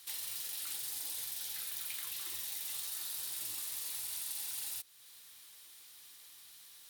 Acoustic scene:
restroom